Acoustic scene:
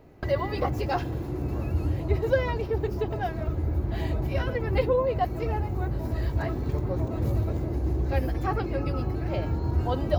car